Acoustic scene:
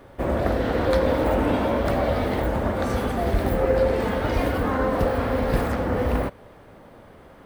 crowded indoor